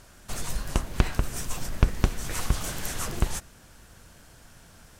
SCHOOL CLASSROOM AMBIENCE
COLLEGE CLASSROOM ENVIRONMENT
Students in class, whispering and writing. Chairs and backpack zippers are heard, the bell rings.
AMBIENTE AULA ESCUELA
Alumnos en clase, susurran y escriben. Se escuchan sillas y cremalleras de mochila, suena el timbre.
class, classroom, college, school, students, university